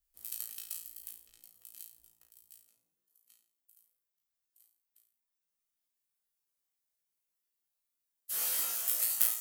Household - Kitchen - Frying Pan Sizzle
Frying pan on electric hob - dropping water on to the dry pan.
Frying, fizz, Pan, fry, sizzle, Frying-Pan, fizzling, cook